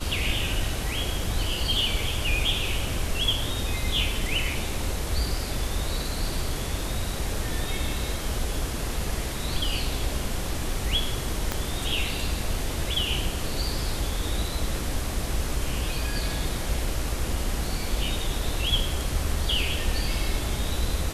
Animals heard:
Eastern Wood-Pewee, Scarlet Tanager